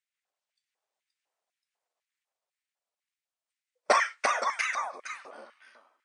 A small, multi-part cough, well-suited to denote uncomfortable silence, like a more natural alternative to using crickets to demonstrate a lack of reaction from an audience. Recorded on Blue Snowball for The Super Legit Podcast.